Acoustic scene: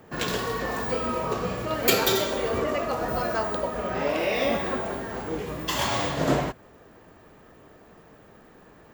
cafe